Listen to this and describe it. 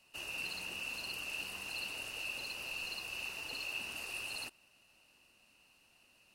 Night Stream and Clicking Crickets
A soundscape comprised of night insects and a flowing stream.
ambiance, clicking, crickets, field-recording, insects, nature, night, soundscape, stream, summer, urban